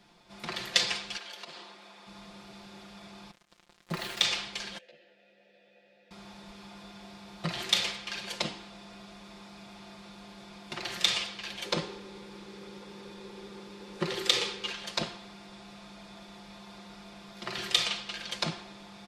The sound of an old carousel slide projector.